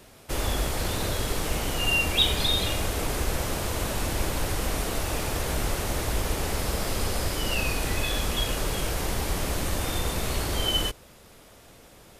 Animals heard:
Hermit Thrush, Orange-crowned Warbler